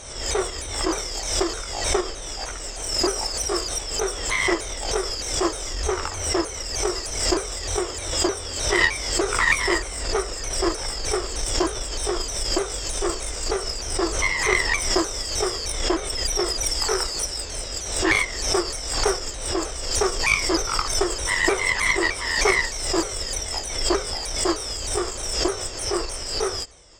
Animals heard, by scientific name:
Boana albomarginata, Boana faber, Phyllomedusa distincta